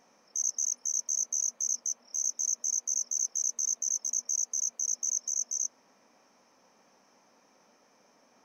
Grillons-Amb nuit2
Some crickets during the night in Tanzania recorded on DAT (Tascam DAP-1) with a Sennheiser ME66 by G de Courtivron.